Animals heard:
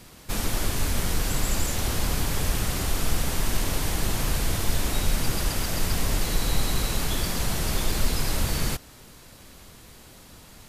Black-capped Chickadee, Winter Wren